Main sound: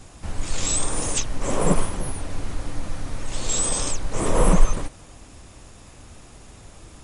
snoring